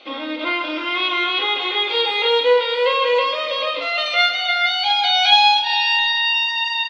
Baroque 06 - Scale Improvising (Take 2)
Baroque Phrases on Violin. Improvising on a Whole G Major Scale while Ornamenting. (AGAIN!)
Baroque, Improvising, Ornamentation, Phrasing, Scales, Trills, Violin